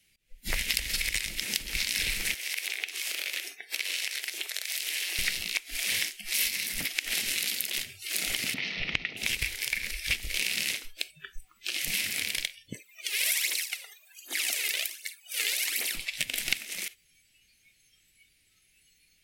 gear-friction
This is a bunch of sounds from bending and moving soft equipment. It was used to create audio for the movement of some geared-up police operators in a game.
tactical, police, equipment, motion, gear, friction, operator, shafing